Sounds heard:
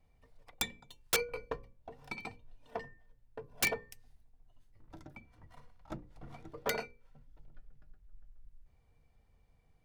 chink and clink, glass